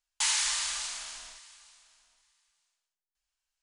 nice Swish Knocker
crash, percussion, drum kit
drum, crash, percussion, kit